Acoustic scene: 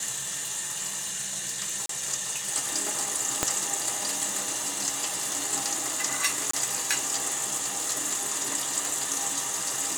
kitchen